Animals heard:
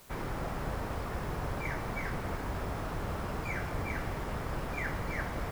Black-chested Jay